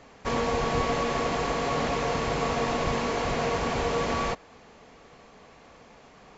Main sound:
fan